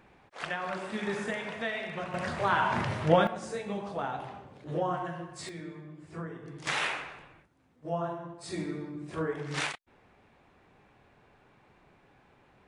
Single Clap1
One Single Clap